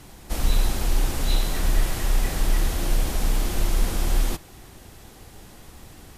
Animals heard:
American Robin